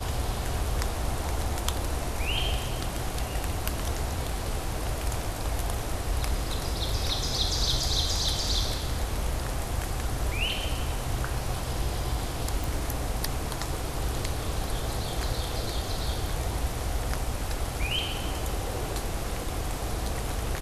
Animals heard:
Great Crested Flycatcher, Ovenbird